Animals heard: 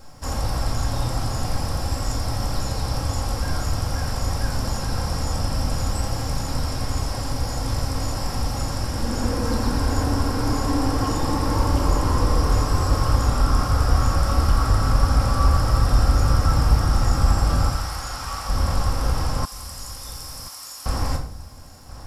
American Crow, Cedar Waxwing